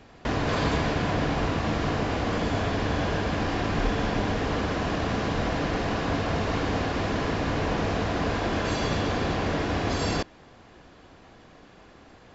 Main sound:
fan